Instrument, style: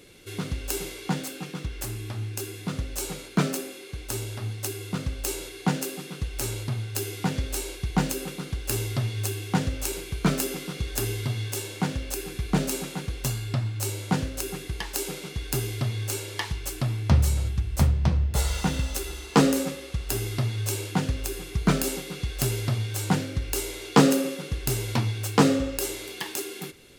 drum kit, afrocuban